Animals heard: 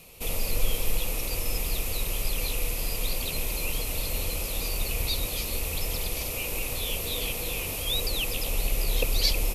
Eurasian Skylark, Hawaii Amakihi